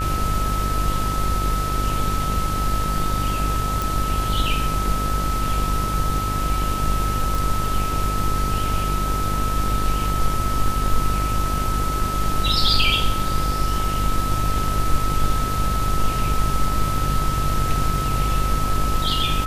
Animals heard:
Black-throated Blue Warbler, Red-eyed Vireo